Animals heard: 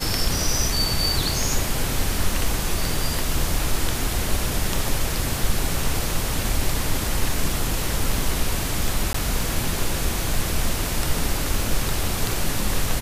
Black-throated Green Warbler